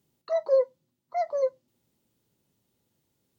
Two vocal "cuckoos" recorded by me in Audacity.